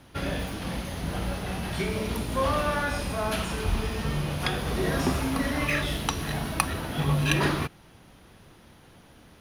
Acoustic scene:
restaurant